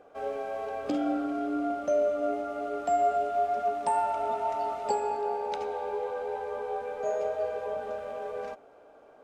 Horror Music
Genre: Who knows.
Track: 71/100
Emotional washed pads.